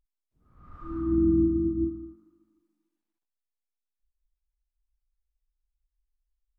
Electronic Wind
panning, echo